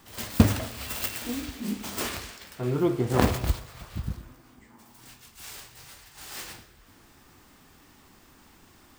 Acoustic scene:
elevator